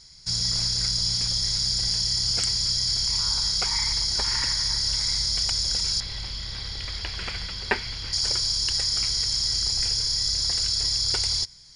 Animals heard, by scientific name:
Boana albopunctata